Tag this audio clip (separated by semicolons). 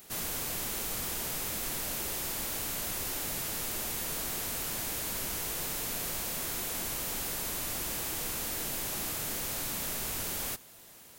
velvet-noise; red-noise